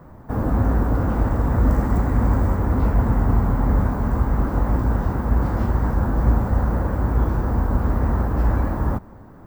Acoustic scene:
park